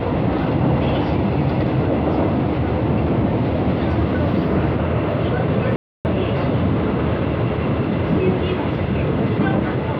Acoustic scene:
subway